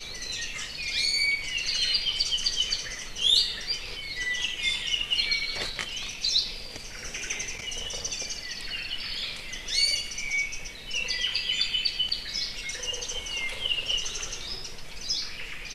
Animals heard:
Apapane, Hawaii Creeper, Iiwi, Omao, Warbling White-eye